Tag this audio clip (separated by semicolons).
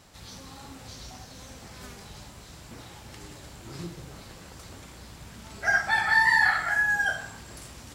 field-recording; birds; ambience; roosters; Philippines; countryside; Oriental-Mindoro; insects; voices; People